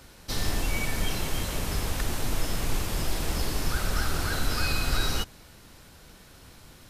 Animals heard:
American Crow, Black-throated Blue Warbler, Hermit Thrush, Ovenbird